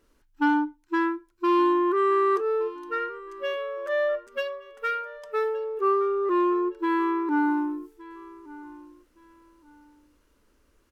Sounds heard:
wind instrument and woodwind instrument, musical instrument, music